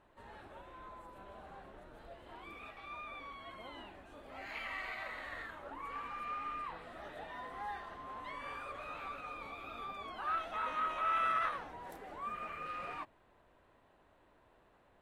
In the afternoon of 1st of November, in the center of Sao Paulo. Thousand of young people, dressed as Zombies and Skeletons having a crazy Party.
carneval, field-recording, binaural-recording, crowd, clap, cheer, cheering, group, screaming